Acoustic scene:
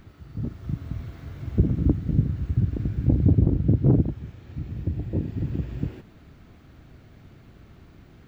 residential area